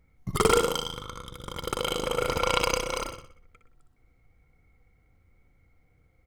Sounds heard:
burping and eructation